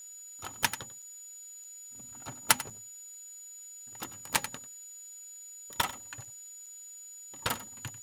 Multiple samples of closing and opening a plastic audio cassette deck mechanism. The tape bay has a soft-stop mechanism when opening (giving a gentle stop after the eject lever is operated) and is pushed closed by hand.